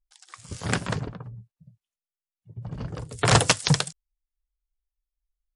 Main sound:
drums